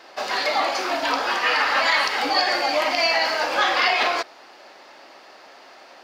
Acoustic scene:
restaurant